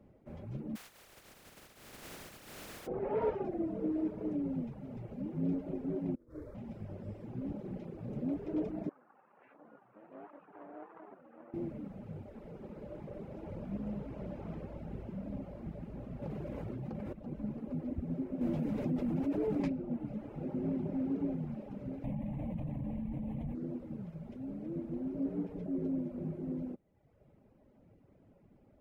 Windy Window
We were having a major blizzard here in Cape Breton on March 5, 2016. I was lying in bed at my studio and the wind was howling against the window. As I listened to that I said to myself, "Wow, my window makes a really cool wind howling sound; that'd make a great storm sound effect."
A moment later, when I realized what I'd just said, I was scrambling for my phone and microphone... ;)
90° Stereo Width
blizzard, blow, blowing, howl, howling, wind, window, windy